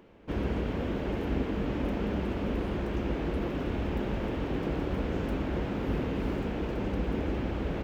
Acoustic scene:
subway